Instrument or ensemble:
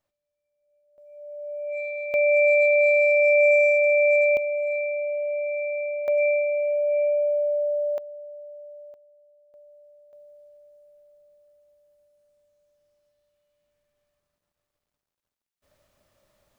vibraphone